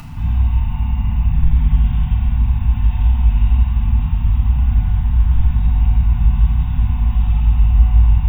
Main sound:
mosquito